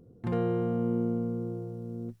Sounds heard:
electric guitar, strum, guitar, plucked string instrument, musical instrument, music